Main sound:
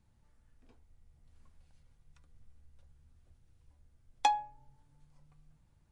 violin